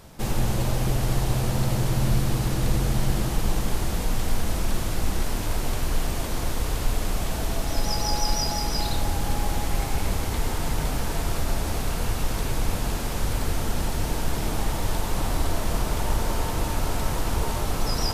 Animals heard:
Common Loon, Mourning Dove, Yellow-rumped Warbler